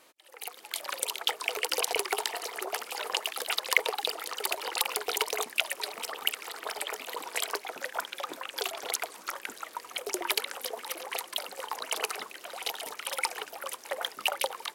Medium Speed Dropping Water 2
Single Small Fountain recording, with Zoom H4
liquid, fountain, flow, river, brook, meditative, trickle, gurgling, shallow, flowing, gurgle, relaxing, babbling, waves, trickling, relaxation, water, creek, field-recording, bubbling, ambient, stream, splash, nature